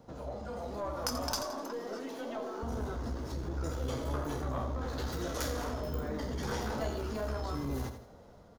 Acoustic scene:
restaurant